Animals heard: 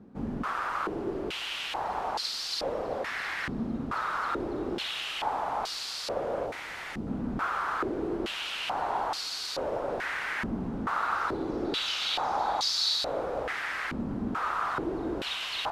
Black-throated Green Warbler, Ovenbird